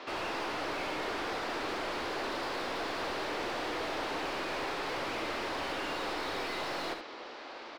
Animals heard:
American Robin, Brown Creeper, Ovenbird